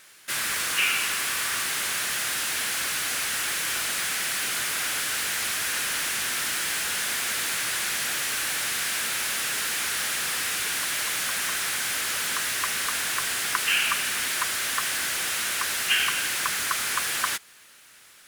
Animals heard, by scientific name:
Barbitistes serricauda